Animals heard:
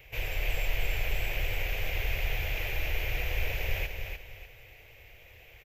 Golden-crowned Kinglet